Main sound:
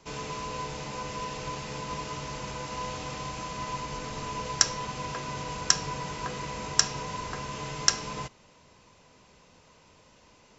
valve